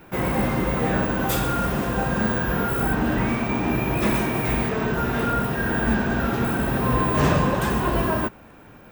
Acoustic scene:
cafe